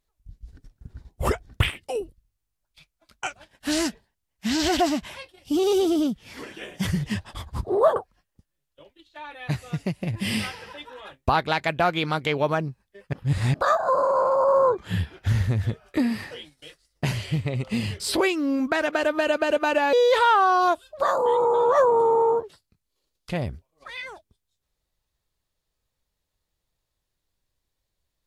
another clipping from professional recordings of famous vocal artist Luke Michaels
clip, funny, male, sfx, vocal